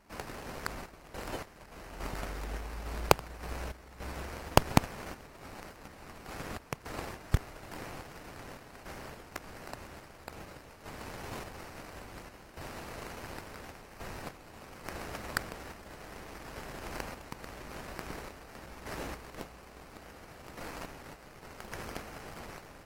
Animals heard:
Hawaii Amakihi